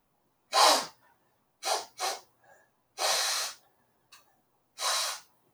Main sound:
sniff